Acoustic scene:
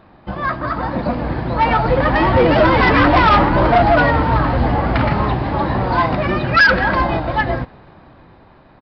park